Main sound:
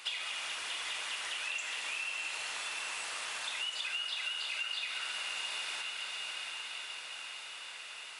bird chirp